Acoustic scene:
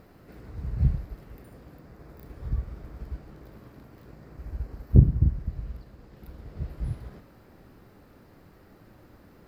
residential area